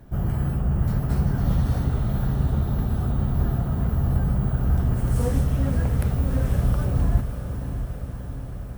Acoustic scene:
bus